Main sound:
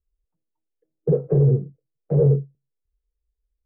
throat clearing